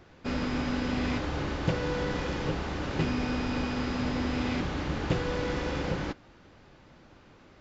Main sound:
slide rail